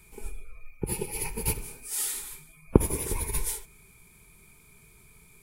Pencil Scratch 1
A pencil scribbling and writing on cardboard.
cardboard, draw, drawing, paper, pen, pencil, scratch, scratching, scrawl, scribble, write, writing, zoom-h4n